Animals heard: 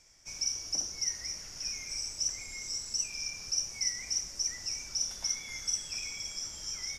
Amazonian Grosbeak, Buff-breasted Wren, Hauxwell's Thrush, unidentified bird